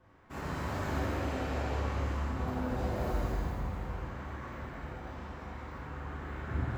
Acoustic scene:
street